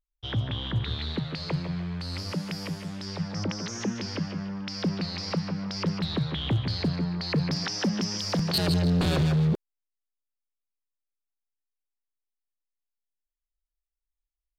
Nord Lead 1 Bass 3
Nord Lead 2 - 2nd Dump
background, electro, rythm, ambient, tonal, blip, melody, nord, idm, resonant, bleep, soundscape, bass, backdrop, glitch, dirty